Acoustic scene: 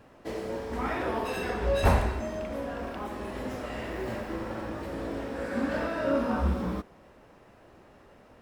cafe